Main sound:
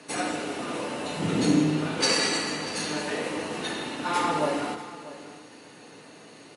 speech